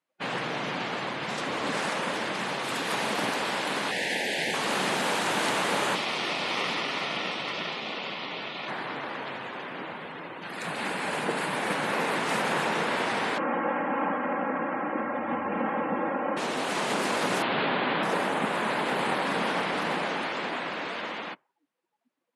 Waves on Brighton beach
Waves recorded at Brighton Beach Sussex, November 2016.